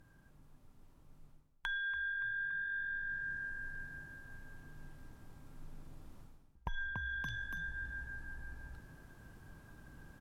Glass ding 2
Just a glass ding. Sounds like litte bell.
Microphone AT-2020
ding, bell, ringing, glass, jing